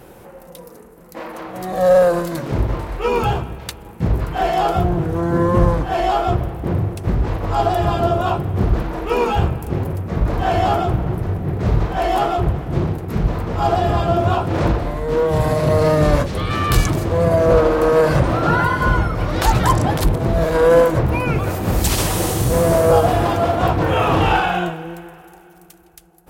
A tribe performs a bear hunting ritual.